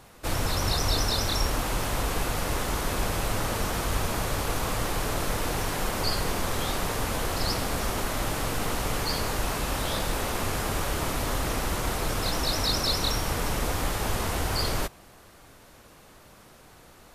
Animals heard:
Dusky Flycatcher, MacGillivray's Warbler, Red-breasted Nuthatch